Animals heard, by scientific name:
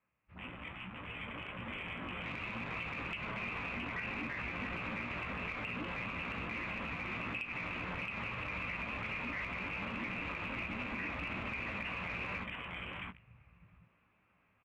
Boana bischoffi, Leptodactylus latrans, Sphaenorhynchus surdus